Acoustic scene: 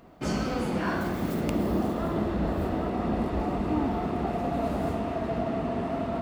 subway station